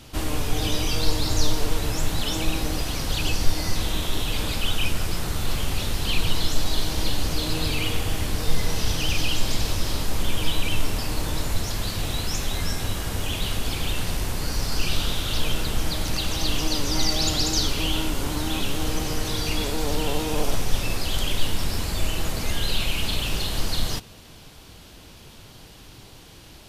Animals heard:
American Goldfinch, Chestnut-sided Warbler, Mourning Warbler, Ovenbird, Red-eyed Vireo